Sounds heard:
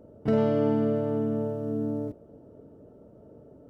electric guitar, strum, guitar, plucked string instrument, musical instrument, music